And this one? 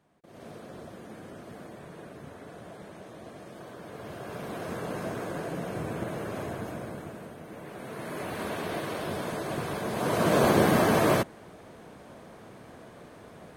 sea beach noise light wind
I'm not a sound pro. If you do not want the wind noise on the microphone, it is stereo so you can remove the "windy" track if you do not want it.
Enjoy and go create something fabulous!
not a music pro. all tracks recorded with just a smartphone and uploaded raw. use for whatever you want. enjoy!
beach, sea, waves, wind